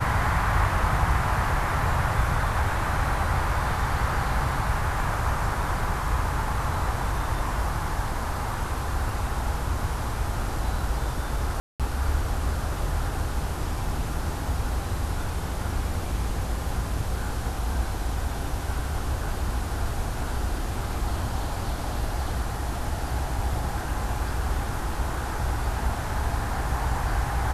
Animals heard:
American Crow